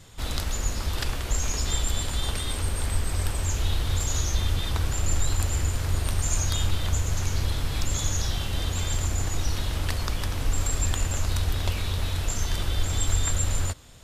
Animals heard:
Black-capped Chickadee